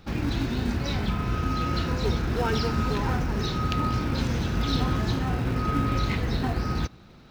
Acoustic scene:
park